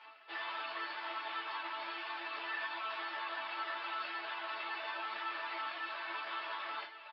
A short extract of our dishwasher at work.
Recorded with Zoom H6 recorder and Rode NTG-2 Shotgun Microphone. Cleaned and edited with Reaper.
cleaning, dishwasher, machine, wash, washer, washing, water